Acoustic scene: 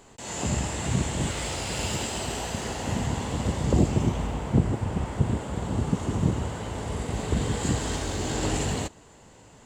street